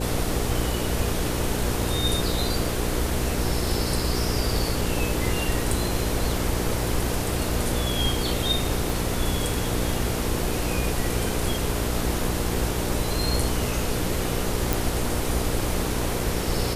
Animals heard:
Hermit Thrush, Orange-crowned Warbler